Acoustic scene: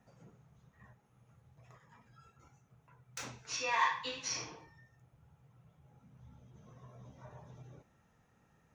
elevator